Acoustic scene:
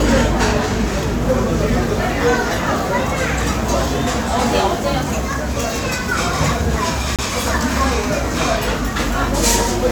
restaurant